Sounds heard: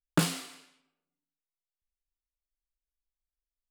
snare drum, drum, percussion, musical instrument, music